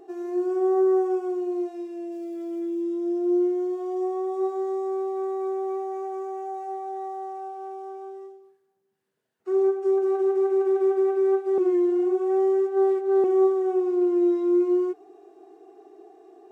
The snailhorn is a wind instrument. (skrt. Skankha, tib. Dung Kar, jap. 陣貝, jinkai, 法螺貝, horagai)
It is from the shell of a snail manufactured, the tip is detached. Often the snail shell by engraving or ornamented metal versions. Sometimes it is also a mouthpiece of metal used. With hindsight bubbles - similar to a horn or a trumpet - creates a distinctive, penetrating tone. The snail horn is used in different cultures and different symbolic meanings.
Recording: Tascam HD-P2 and BEYERDYNAMIC MCE82;
instruments, historical-instruments, field-recording, conch, snailhorn